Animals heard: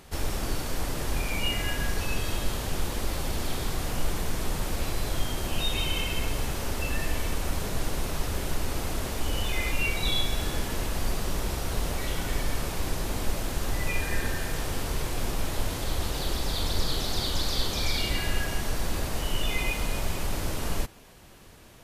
Black-throated Green Warbler, Ovenbird, Wood Thrush